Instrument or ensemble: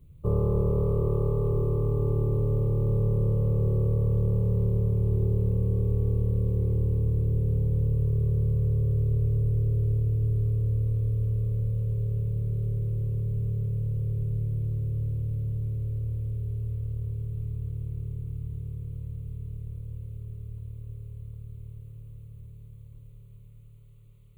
grand piano